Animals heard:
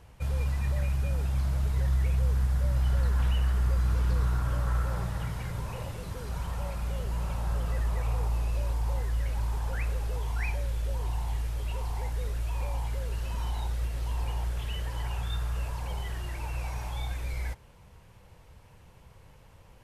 Slate-colored Boubou